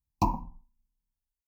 Wood Impact 1
This is a recording of me dropping a heavy socket on a table in such a way that it doesn't tumble.